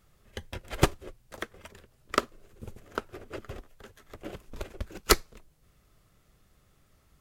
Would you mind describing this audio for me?
Box Rustling
Opening a new box and the contents. Closing the box after hearing the noises of the plastic inside the box.